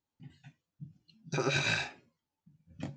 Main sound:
throat clearing